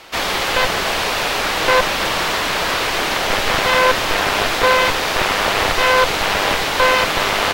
The noisy soundcard on my laptop at it's worst.